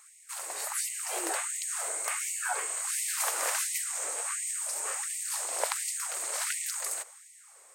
Atmo Jungle Hunting 13h00m 11.07.201148k
Recorded in 2011 on the documentary "Arutam" project. With a Rode Stereo XY mic thru a Boom. This one was recorded on a hunting with the indians